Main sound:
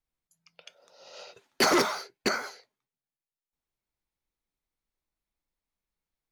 cough